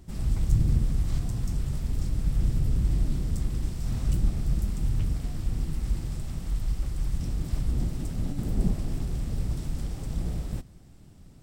distant storm 1
Distant thunder storm. Gentle rain and non-stop thunders. Recorded on Marantz PMD 661 MKII built in stereo mics.
rain, thunder-storm, tormenta, ambient, distant, ambiance, thunderstorm, field-recording, nature, lightning, thunder